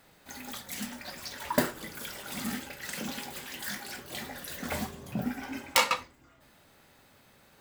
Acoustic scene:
restroom